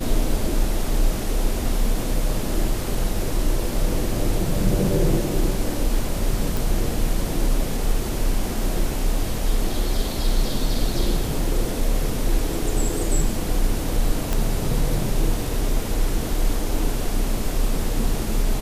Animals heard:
Bay-breasted Warbler, Ovenbird